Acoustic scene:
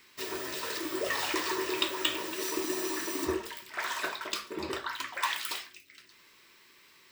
restroom